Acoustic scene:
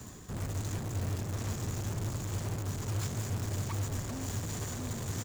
car